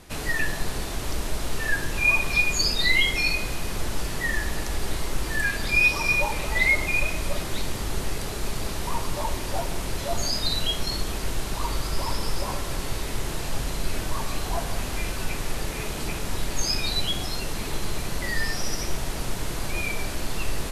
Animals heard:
Orange-billed Nightingale-Thrush, Tropical Kingbird, Yellow-backed Oriole